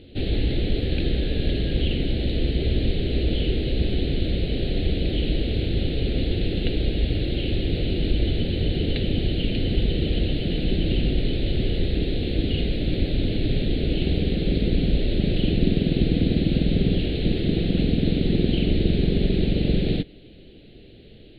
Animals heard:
Boat-billed Flycatcher